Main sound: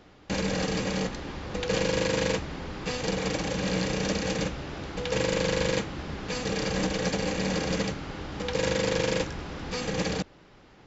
slide rail